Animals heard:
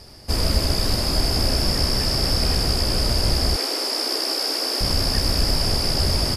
American Robin